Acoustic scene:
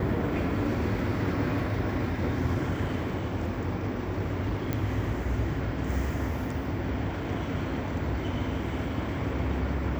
residential area